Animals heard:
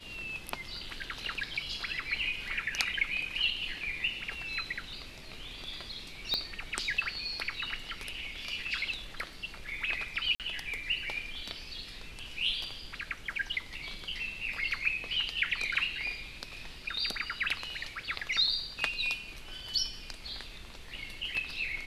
Iiwi, Omao, Red-billed Leiothrix